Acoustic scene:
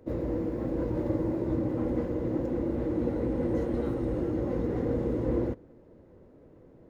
subway